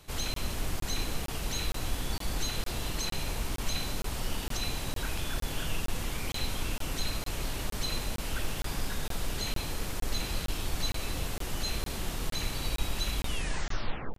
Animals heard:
American Robin, Black-capped Chickadee, Scarlet Tanager